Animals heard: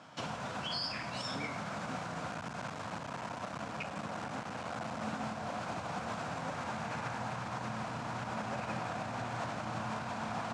Gray Catbird